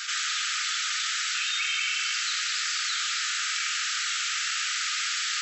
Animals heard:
Common Yellowthroat, Ovenbird, Wood Thrush